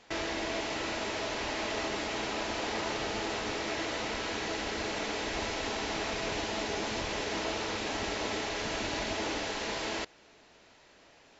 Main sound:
fan